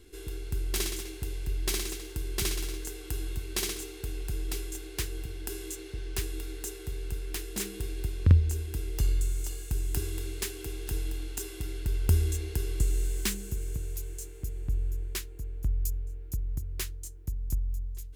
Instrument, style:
drum kit, latin